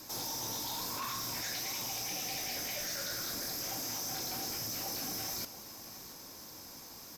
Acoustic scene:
restroom